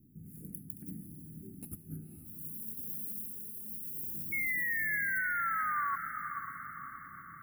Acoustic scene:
restroom